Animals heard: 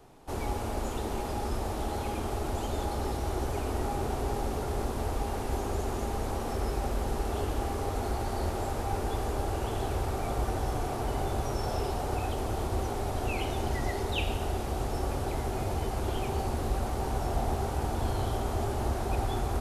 Baltimore Oriole